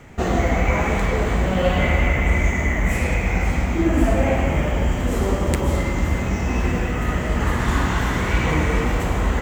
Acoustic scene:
subway station